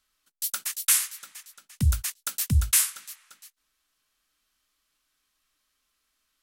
chillout beat
An ambient drum loop created on flstudio, hats have added delay
130-bpm, ambient, beat, chill-out, drum, loop